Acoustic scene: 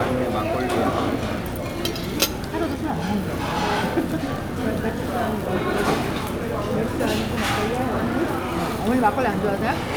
crowded indoor